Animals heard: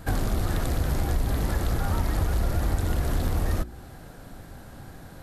Canada Goose, Snow Goose